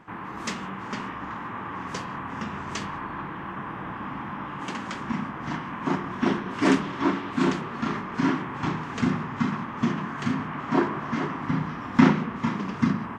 winter snow frost
winter, frost, snow